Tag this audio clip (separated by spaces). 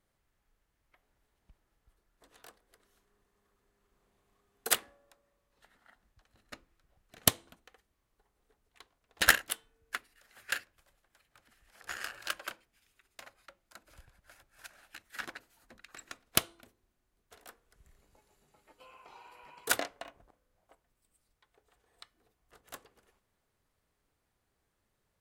broken buttons cassette clicks deck eject glitch pieces player recorder tape